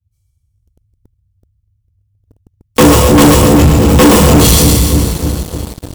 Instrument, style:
drum kit, hiphop